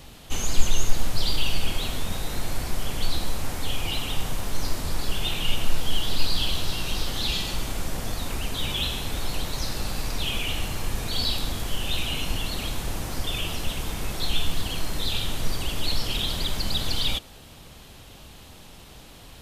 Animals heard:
Black-and-white Warbler, Eastern Wood pewee, Ovenbird, Red-eyed Vireo